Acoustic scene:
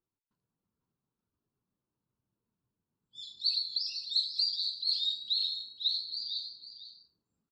park